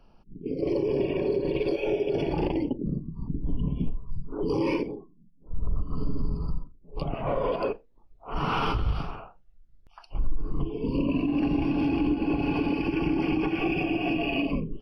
Growling Monster 002
A growling monster sound effect created using my voice and extensive pitch shifting in Audacity. Can be used for monsters, dragons and demons.
Demon, Dragon, Growling, Growl, Monster, Animal, Creature